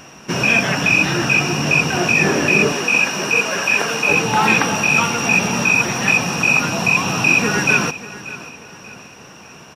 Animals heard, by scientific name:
Oecanthus fultoni